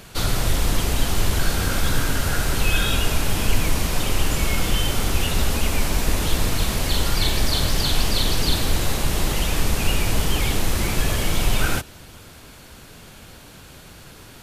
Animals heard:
American Crow, American Robin, Ovenbird, Red-eyed Vireo, Wood Thrush